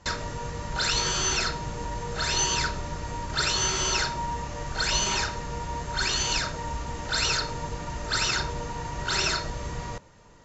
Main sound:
slide rail